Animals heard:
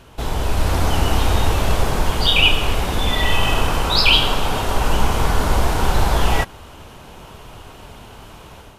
Red-eyed Vireo, Wood Thrush